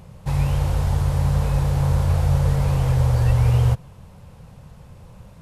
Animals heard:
Northern Cardinal